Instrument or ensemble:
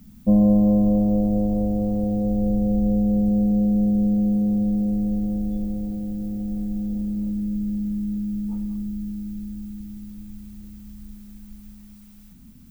folk harp